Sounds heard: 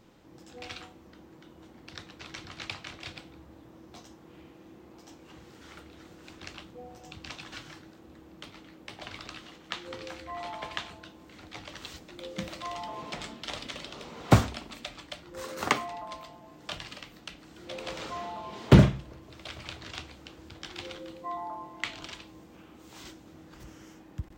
keyboard typing, phone ringing, wardrobe drawer open close